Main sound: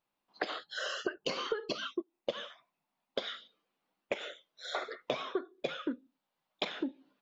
cough